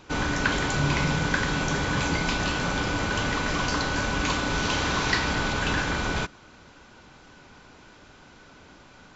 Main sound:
pump